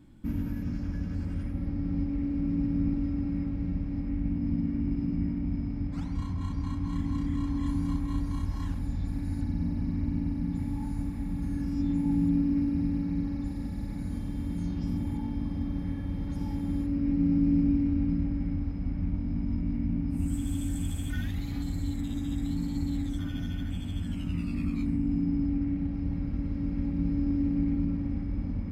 This is a compilation of spaceship cockpit noises I created for a sci-fi themed game project. Since some of the sounds weren't used in the game, I've uploaded these for everyone to use for free.
All the sounds were created with Native Instruments' Massive synthesizer and several field recordings.
You can find and download other sounds from the project in the pack.